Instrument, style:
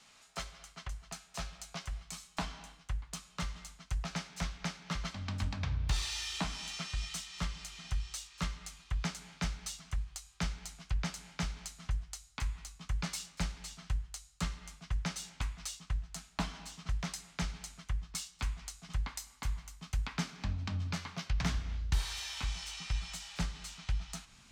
drum kit, dance